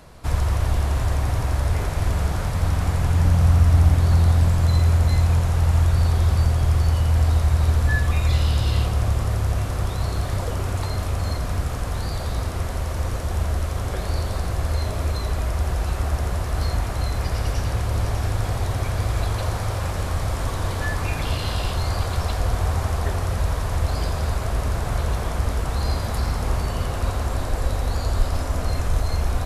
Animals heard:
Blue Jay, Eastern Phoebe, Red-winged Blackbird, Song Sparrow